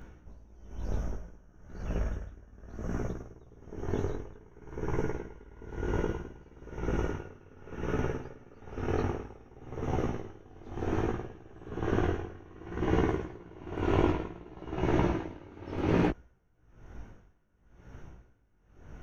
recording a very close flyby of a Blackhawk Helicopter. I was try to record lake noises and could not get to my preamp control fast enough to turn it down to avoid distortion.
lake, flyby